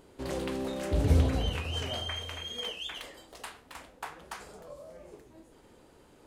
pub Vegas4
Atmosphere in the beer restaurant "Vegas" in the Omsk, West Siberia, Russia.
People drink and chatting and having fun, clinking glasses, dishes...
End of musical composition. Applause.
Recorded: 2012-11-16.
AB-stereo
song, noise, beer-restaurant, West-Siberia, people, Omsk, 2012, Russia, clinking-glasses, Vegas, guitar, rock-n-roll, pub, dishes, clinking, restaurant, music, drink, drunk, glass